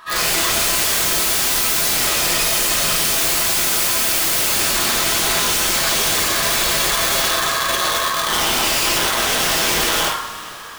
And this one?
Ooh Fantasy deep Vocal Fantasy Ambient SFX 20200929
Ooh Fantasy deep Vocal Fantasy Ambient SFX
SFX conversion Edited: Adobe + FXs + Mastered
psychedelic, design, Ooh, vibrating, soundscapes, dreamlike, reverb, deep, Ambience, Vocal, SFX, dream, Ambient, preamp, Strange, unearthly, Fantasy, bizarre, cool, enormous, Horror